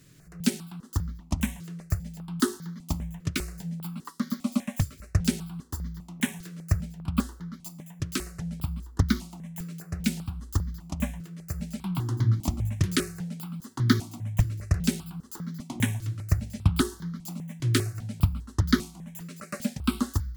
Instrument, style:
drum kit, rock